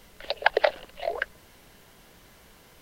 hf Noise voice
Made by scratching a cassette's tape with a paper clip and playing it in my stereo.